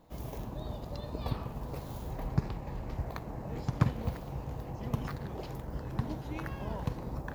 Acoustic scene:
park